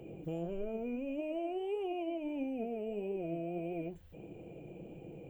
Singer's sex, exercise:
male, scales